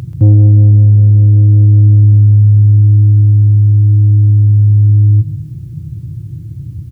A 1-shot sample taken of a finger-plucked Gretsch Electromatic 30.3" (77 cm) scale length bass guitar, recorded direct-to-disk.
Notes for samples in this pack:
The note performances are from various fret positions across the playing range of the instrument. Each position has 8 velocity layers per note.
Naming conventions for note samples is as follows:
BsGr([fret position]f,[string number]s[MIDI note number])~v[velocity number 1-8]
Fret positions with the designation [N#] indicate "negative fret", which are samples of the low E string detuned down in relation to their open standard-tuned (unfretted) note.
The note performance samples contain a crossfade-looped region at the end of each file. Just enable looping, set the sample player's sustain parameter to 0% and use the decay parameter to fade the sample out as needed. Loop regions begin at sample 200,000 and end at sample 299,999.